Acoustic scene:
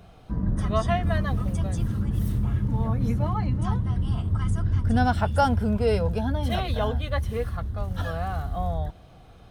car